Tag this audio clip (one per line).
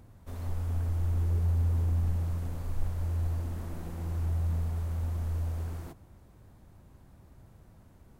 ambience
birds
field-recording
flying
forest
high
plane
sky
wind
woods